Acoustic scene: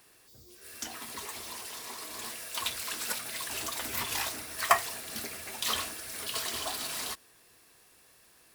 kitchen